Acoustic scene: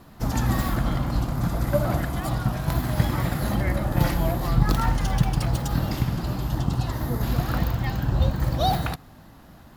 park